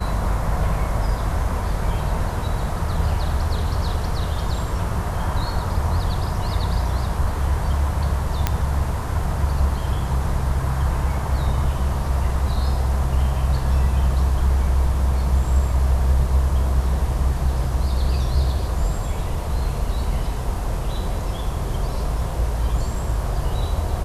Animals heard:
Cedar Waxwing, Common Yellowthroat, Ovenbird